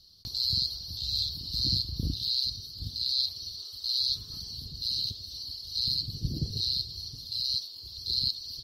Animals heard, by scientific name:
Cyclochila australasiae